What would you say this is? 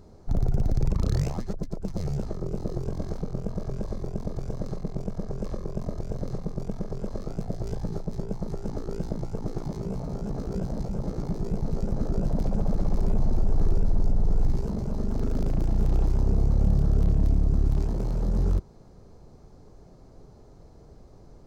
A small sampel and a ton of automation made this weird engine like sound.